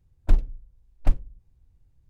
XY recording positioned @ the back seat facing front. Doors close at different times.